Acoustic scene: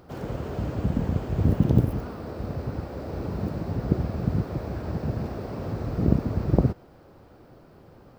park